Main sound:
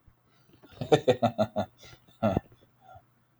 laughter